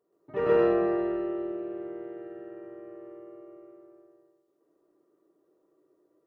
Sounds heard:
piano, keyboard (musical), musical instrument, music